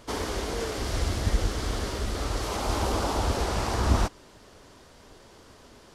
EndlessOcean-VeniceBeach-Loop
Venice Beach, California. The Pacific Ocean shortly before sundown. This sound can seamlessly loop. This was recorded in mono very close to the water with a dynamic microphone. See my other EndlessOcean file for waves more distant.
splashes, surf, sea, coast, ambient, ocean, shore, loop, nature, birds, seagulls, crest, waves, relaxing, sand, beach, mellow, spray, water, rumble, crashing